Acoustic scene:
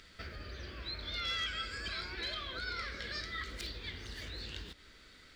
park